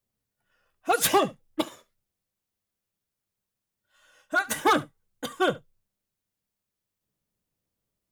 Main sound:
sneeze